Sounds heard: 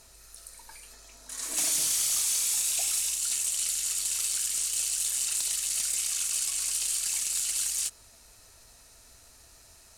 sink (filling or washing), water tap and faucet, domestic sounds and home sounds